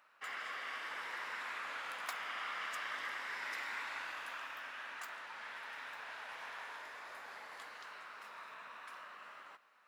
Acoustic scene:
street